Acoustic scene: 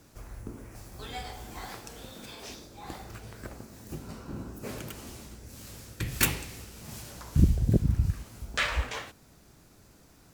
elevator